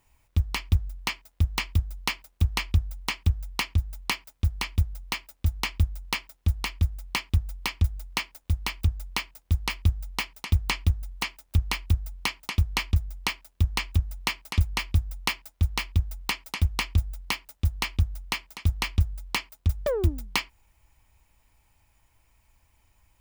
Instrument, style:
drum kit, latin